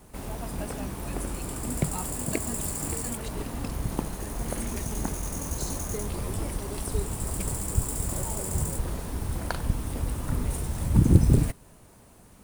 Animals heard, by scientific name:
Chorthippus biguttulus